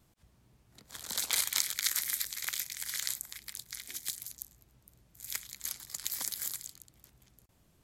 Crinkling up a foil wrapper